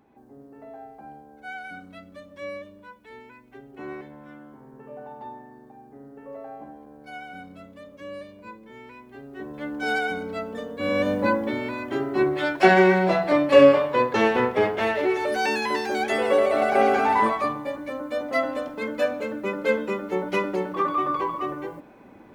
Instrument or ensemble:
accompanied violin